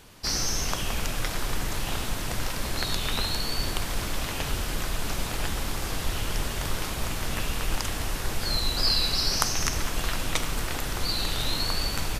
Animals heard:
Black-throated Blue Warbler, Eastern Wood pewee, Red-eyed Vireo